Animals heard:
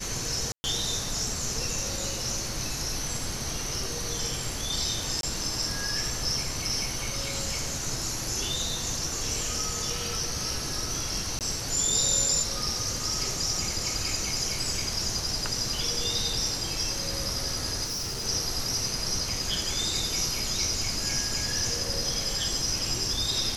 Black-billed Thrush, Little Tinamou, Piratic Flycatcher, Undulated Tinamou, White-winged Becard